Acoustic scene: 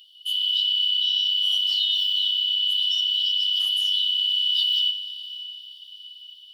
car